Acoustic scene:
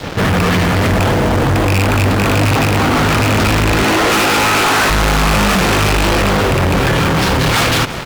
street